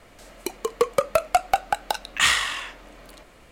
drinking water
made this sound with my tongue
dare-19, water, drinking